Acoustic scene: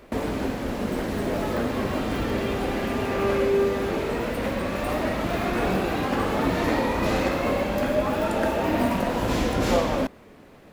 subway station